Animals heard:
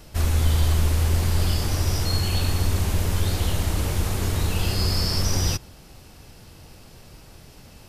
Black-throated Green Warbler, Red-eyed Vireo